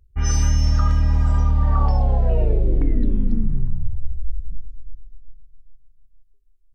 An ending of my unused old record. Can imitate stop of some machine, etc..
effect, ending, fx, stop